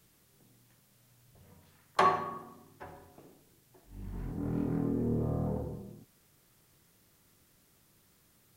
Iron door opens
Sound of a iron door of a blast shelter opening.
door, metal